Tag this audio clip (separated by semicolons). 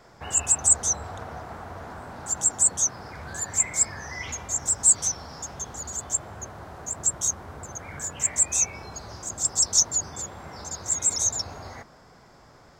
birds; birdsong; field-recording; nature; outdoor; spring; wildlife